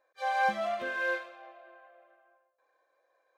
This is a short notification for the end of a player's turn. Created in GarageBand and edited in Audacity.